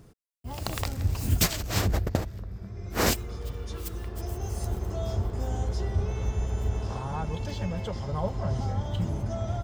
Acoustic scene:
car